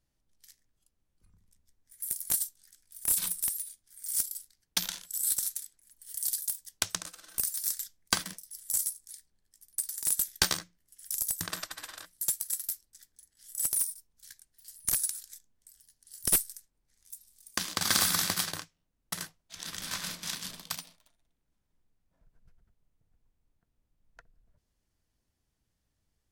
I drop some coins on a metallic surface, move them, do things to them, unspeakable things.
Recorded with Zoom H2. Edited with Audacity.
bash, bashing, crash, drop, fall, falling, metallic, metals, money, nickle, pling, rolling, smash, zoom, zoom-h2